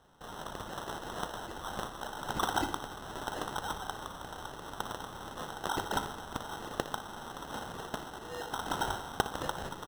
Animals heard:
Apapane, Iiwi, Omao